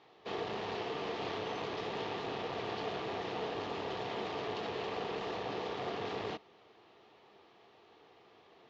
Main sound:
fan